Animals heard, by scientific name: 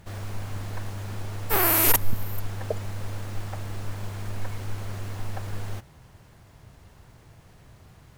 Poecilimon sanctipauli